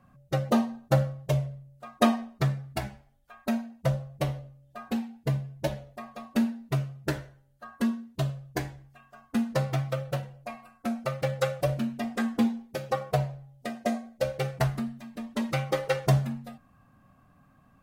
Two Drum Improv 1 Jan 2019 2
A further re-working of the two-drum beat track.
beat, djembe, drum, groove, multitrack, rhythm